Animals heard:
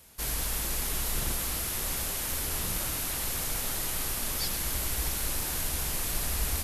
Hawaii Amakihi